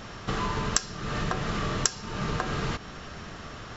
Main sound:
valve